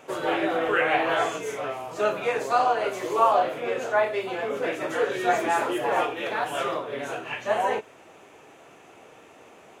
Recorded a short time where no music was playing at a bar in Portland. Recorded using Tascam DR07